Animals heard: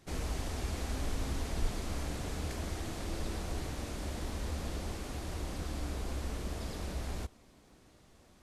American Goldfinch